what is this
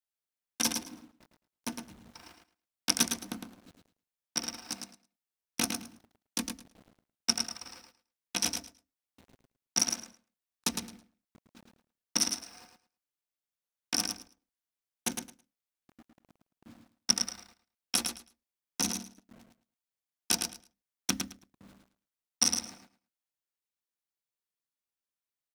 Placing plastic poker chips onto a wooden table.
poker-chips, poker, gambling